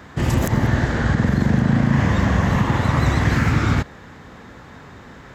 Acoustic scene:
residential area